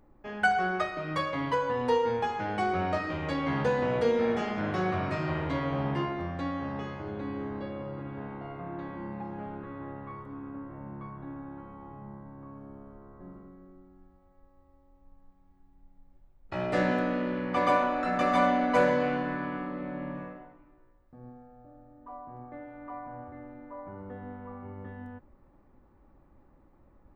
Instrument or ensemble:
solo piano